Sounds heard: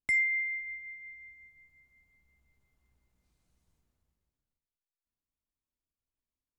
wind chime, chime, bell